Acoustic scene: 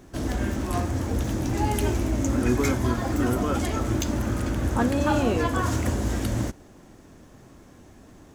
crowded indoor